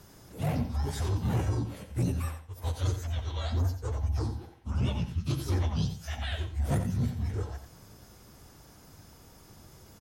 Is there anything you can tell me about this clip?
demonic french voice
slow, horror, science, sci-fi, demon, evil, fi, creepy, low, scif, gothic, fiction, scary, low-pitch, spooky, sci, eeri, haunted, corrupted, pitch, lo-fi, demonic